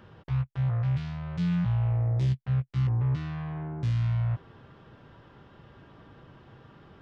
Grey Bas - c - 110 BPM-01
110bpm, bas, loop